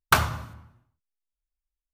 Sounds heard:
thump and thud